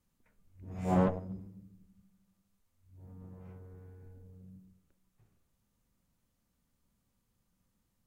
iron hinge creak
This is the sound of the large iron gate closing on the block of flats where I live. I've included three different versions for all to enjoy/use, it has some very deep resonance going on there. Recorded with Zoom H2 portable recorder and external condenser mic.
field-recording, iron, ship-hull, stressed-metal